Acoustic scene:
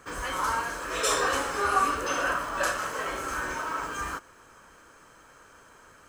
cafe